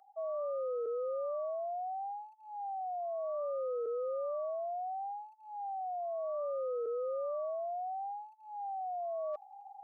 TAKHALLOUFT Farrah 2017 2018 POLICE-SIREN
It's a synthetised police siren. You can use it for a video, or a game for exemple.
I used audacity to make it.
To make it there is the different steps
- DTMF Tones carré fréquence 150 amplitude 0,8 (DTMF Tones square frequency 150 amplitude 0.8)
- Chirp Sinusoide fréquence début 460 fin 1300 amplitude début 0,8 fin 0,1 interpolation linéaire (Chirp Sinusoid frequency beginning 460 end 1300 amplitude beginning 0.8 end 0.1 linear interpolation)
- Dupliquer (duplicate)
- Inverser sens (Reverse direction)
- Normaliser( Normalize)
- Mixage et rendu (Mixing and rendering)
- Fondu d’ouverture ( Fade out openning)
- Fondu fermeture ( Fade out closing)
- Répéter le son x3 (repeat the sound x3)
911, alarm, ambulance, apocalypse, car, catastrophy, cop, emergency, fi, fire, firetruck, helicopter, high, nypd, pitch, police, police-scanner, rescue, scanner, sci, siren, sirens, traffic, zombie